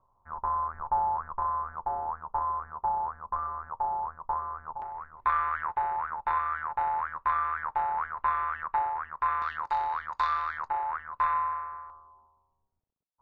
Jaws Harp- Short phrase
A short phrase of a jaws harp being played for a kind of western sound. Recorded with a behringer C2 pencil condenser into an m-audio projectmix i/o interface. Very little processing, just topped and tailed.
Jaws, silly, cartoon, cowboys, western, harp